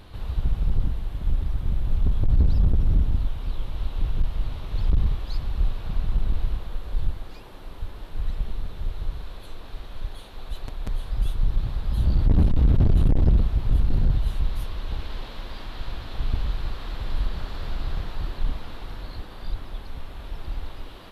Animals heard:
Eurasian Skylark, Hawaii Amakihi